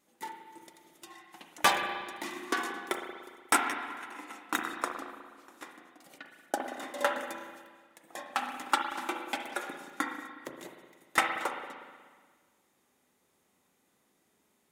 bagging alum cans 1
This is the sound of a person collecting aluminum cans and putting them into a bag.
Equipment:
Midside setup 2x Schoeps CMC 5U with Schoeps MK4 & MK8 capsules
Sound Devices 744T
beverage, hollow, recycle, tinny, trash